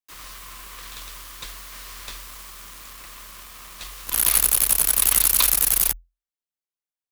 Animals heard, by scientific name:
Conocephalus fuscus